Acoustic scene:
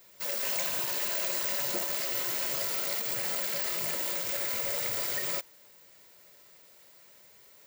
restroom